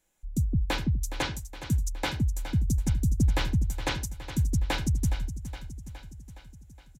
beat1 90BPM
interlude, intro, pattern, sound, stabs, sample, jingle, stereo, music, loop, part, club, pbm, podcast, radio, dancing, drop, dance